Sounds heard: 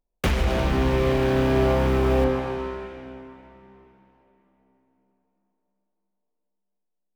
brass instrument, musical instrument, music